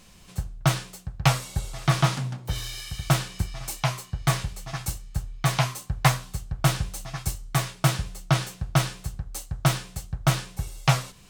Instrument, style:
drum kit, rock